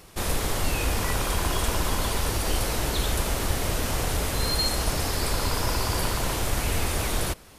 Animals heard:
Hermit Thrush, Orange-crowned Warbler